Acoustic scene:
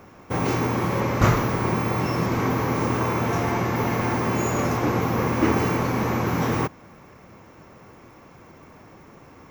cafe